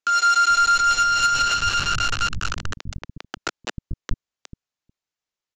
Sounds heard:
marimba and xylophone, mallet percussion, percussion, musical instrument, music